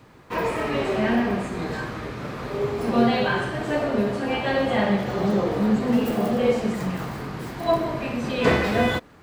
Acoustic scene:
subway station